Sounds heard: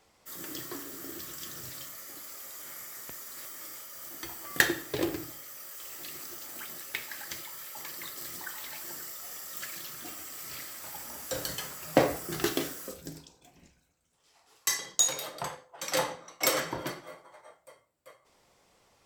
cutlery dishes, running water